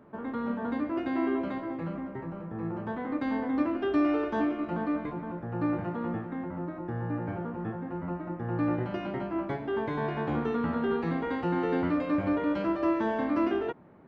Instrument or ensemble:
solo piano